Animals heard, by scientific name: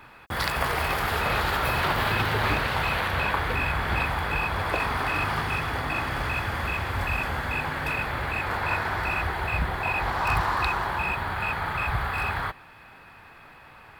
Oecanthus fultoni